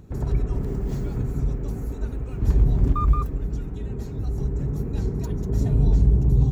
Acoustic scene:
car